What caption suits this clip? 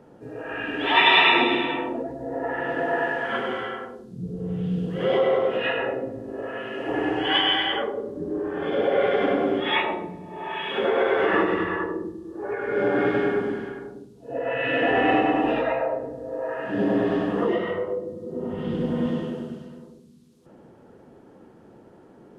alien corridors
a lo fi trundle down the corridor of an 50s alien vessel.
50s, alien, alien-effects, alien-fx, b-movie, drone, lo-fi, sci-fi, spaceship